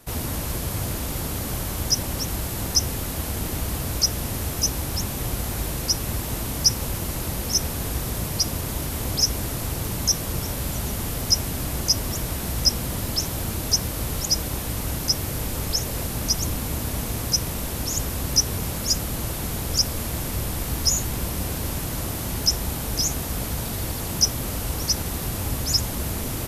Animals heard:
White-crowned Sparrow